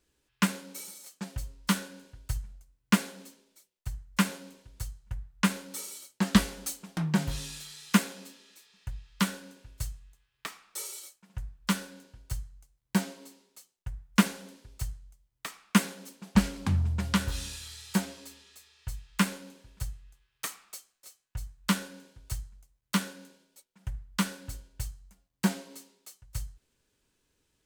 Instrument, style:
drum kit, soul